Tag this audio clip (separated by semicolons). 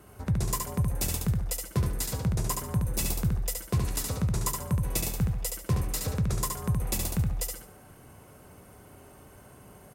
122bpm; beats; constructionkit; dj; electronica; house; loop; mix; music; part; remix; songpart; synths; tech; techno